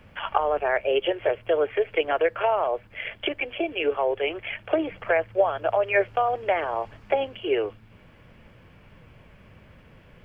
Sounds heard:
telephone, alarm